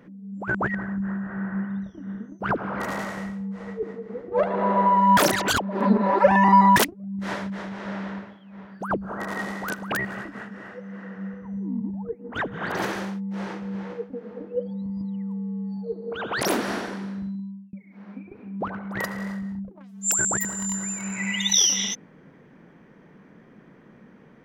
starObject Resosclamp
Careless asteroid whispers in the dark (of space).
abstract, atonal, effect, experimental, fx, resonant, sci-fi, sfx, sound-design, sound-effect, space, synth